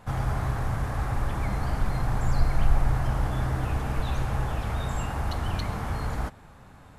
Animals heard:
Gray Catbird, Red-winged Blackbird